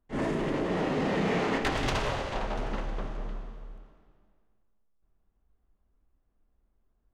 Gates of Hell (Gate Slam 1)
Made from taking two large ATX (the form factor, the chassis) computer panels (that I havent used in quite some time), rubbing the entirety of them together quite brashly (one is on the ground), keeping the recorder on XY setup in my other hand in unison then dropping them onto each other. Inside of REAPER, I begin changing the rate and pitching them down and applied saturation, distortion and reverberation gave them a very clean effect of a decrepit gate shutting down.
Good for trapping your enemies in a battle to the death for which the title is inspired from; one of those tension moments a person in a film/game finds themselves in.
industrial, close, shuttting, down, gate, trap, metal, shut, slam